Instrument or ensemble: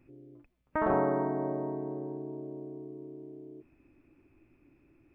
electric guitar